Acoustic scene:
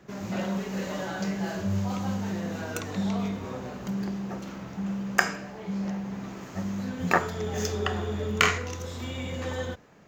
restaurant